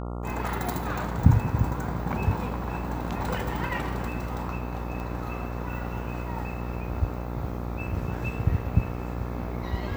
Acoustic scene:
park